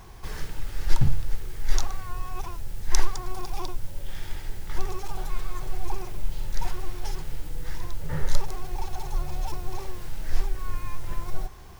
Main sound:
mosquito